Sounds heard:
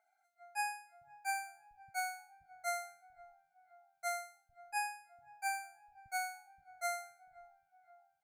ringtone, telephone, alarm